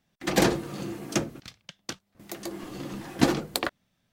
disc from case to cd player and press play 2
Taking CD out from jewel case, then put it into CD-player, closing the tray and press play. Recorded with Olympus LS 10.
player, tray, cd, case, handling